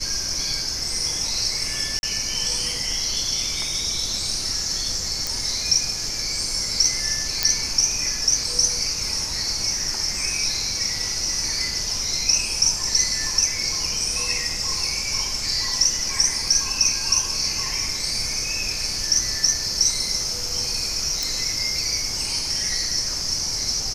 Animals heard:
Amazonian Trogon, Collared Trogon, Dusky-throated Antshrike, Hauxwell's Thrush, Purple-throated Fruitcrow, Spot-winged Antshrike, unidentified bird